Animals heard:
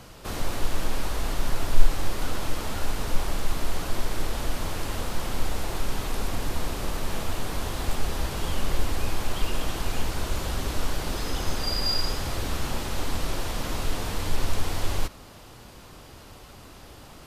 Black-throated Green Warbler, Scarlet Tanager